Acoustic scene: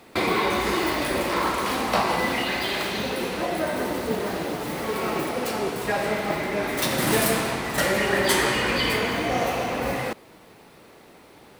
subway station